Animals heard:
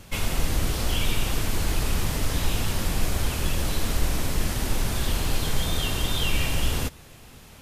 Red-eyed Vireo, Veery